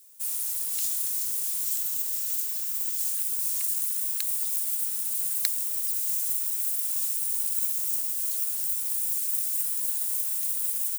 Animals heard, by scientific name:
Tettigonia viridissima